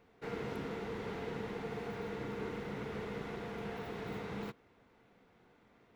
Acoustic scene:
subway